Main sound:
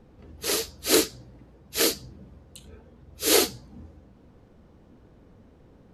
sniff